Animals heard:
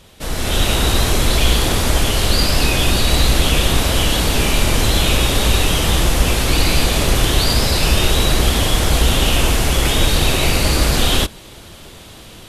Eastern Wood-Pewee, unidentified bird